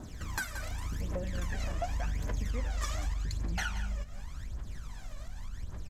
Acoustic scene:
restaurant